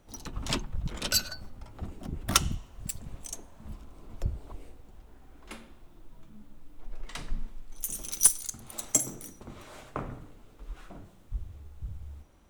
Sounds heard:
door open close, footsteps, keychain